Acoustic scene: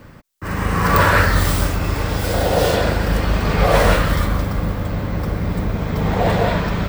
car